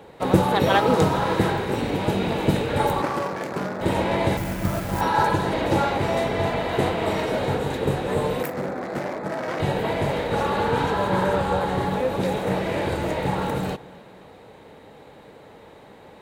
20061222.christmas.ambiance.02
street ambiance during Christmas at Tetuan St, Seville. Voices of people passing, and an amateur chorus in a street performance sings a traditional folk song